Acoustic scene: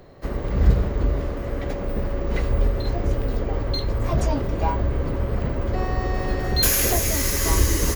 bus